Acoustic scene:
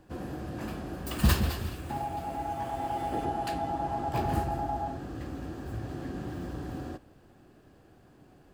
subway